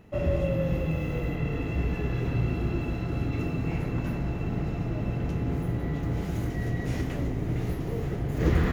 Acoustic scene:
subway